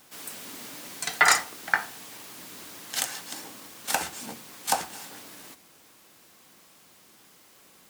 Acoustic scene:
kitchen